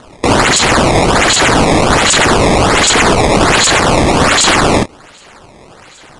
Sound of a cenote after a heavy rain.